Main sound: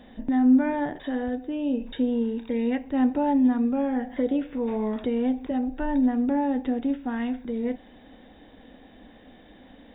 mosquito